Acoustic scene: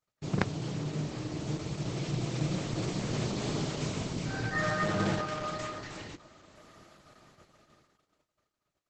elevator